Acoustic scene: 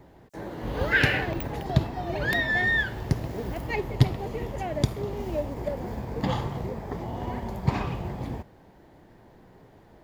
park